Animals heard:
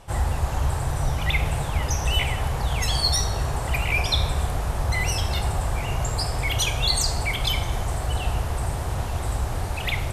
Gray Catbird